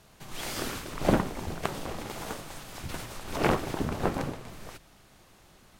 Seamstress' Studio Fabric Roll and Handling
Recorded at Suzana's lovely studio, her machines and miscellaneous sounds from her workspace.
Fabric, Handling, Roll, Seamstress, Studio